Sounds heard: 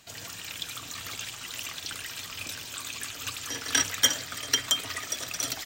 cutlery dishes, running water